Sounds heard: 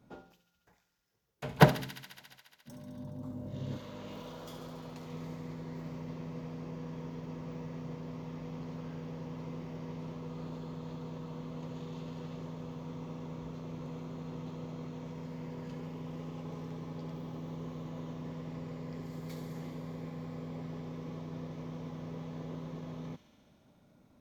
cutlery dishes, microwave